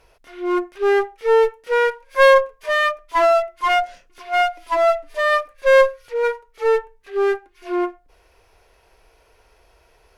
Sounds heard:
wind instrument and woodwind instrument, musical instrument, music